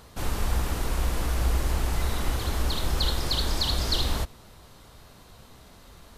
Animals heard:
Ovenbird